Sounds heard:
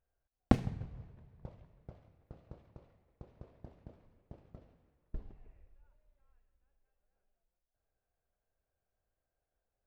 fireworks, explosion